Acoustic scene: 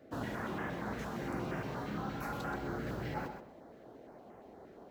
cafe